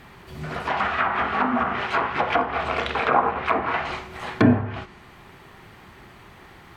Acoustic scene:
restroom